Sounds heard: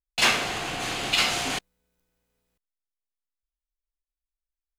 mechanisms